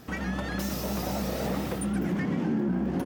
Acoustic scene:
bus